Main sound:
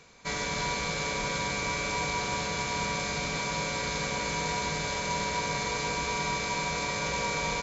pump